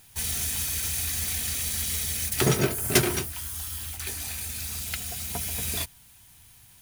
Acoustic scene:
kitchen